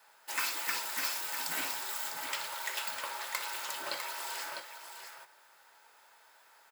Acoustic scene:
restroom